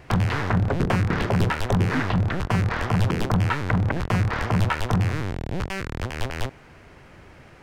InTro HoUSe ACIDRIYTHM
breakbeat, acid, drumloops, hardcore, rythms, sliced, processed, electro, glitch, experimental, idm, drums, electronica, extreme